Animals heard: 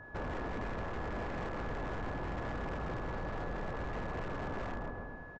Fox Sparrow